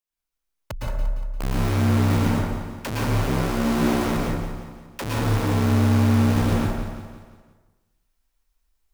I had used FL Studio 11's 3xOsc to make these. In the piano roll I used the note slider and note properties (like Cutoff, velocity, and Resonance) to modify each body of the kicks. They're all in C so there shouldn't be any problems in throwing it into a sampler and using it. BE SURE to msg me in any song you use these in. :D